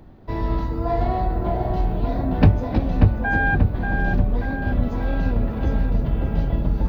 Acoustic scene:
car